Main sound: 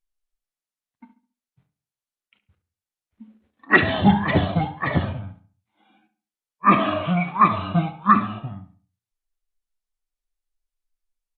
cough